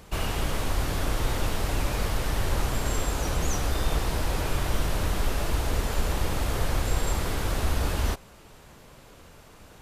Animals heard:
American Robin, Black-and-white Warbler, Cedar Waxwing